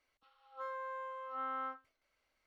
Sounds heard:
wind instrument and woodwind instrument, musical instrument, music